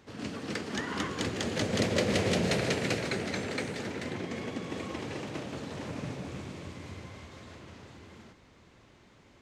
Roller coaster- nothing really noteworthy about this recording. It’s just a nice wide stereo capture of an old style wood-frame roller coaster. I think there were only 2 or 3 people riding it as I did this recording, as it was a not-at-all busy weekday afternoon in the off season. We get a passing motorcycle at the very beginning, and then a distant plane just prior to the roller coaster.
Nady stereo condenser microphone
Focusrite Saffire Pro24 interface
Logic 8 on a MacBook Pro
San Diego